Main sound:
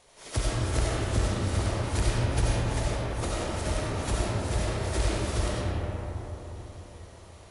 footsteps